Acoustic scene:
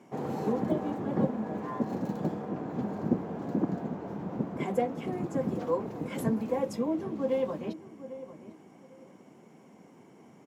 bus